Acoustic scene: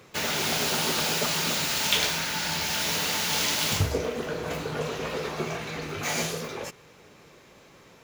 restroom